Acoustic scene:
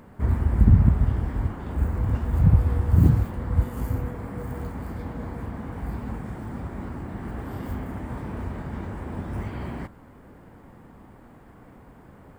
residential area